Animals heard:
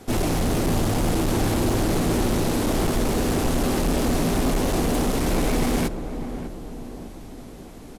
White-breasted Nuthatch